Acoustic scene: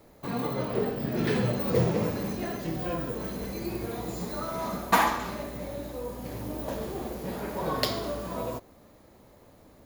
cafe